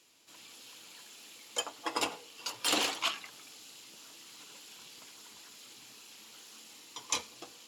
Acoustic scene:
kitchen